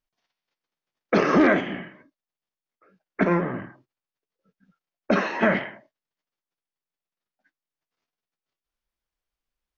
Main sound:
cough